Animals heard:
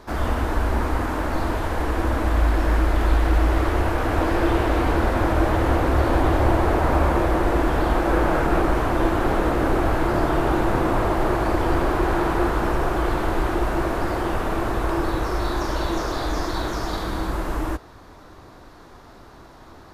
Ovenbird, Red-eyed Vireo